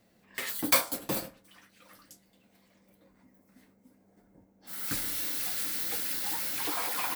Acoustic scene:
kitchen